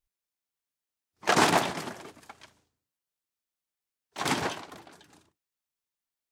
Scooter Fall Over Impact Fiberglass Asphalt
Scooter fall over and hits asphalt.
fiberglass, vehicle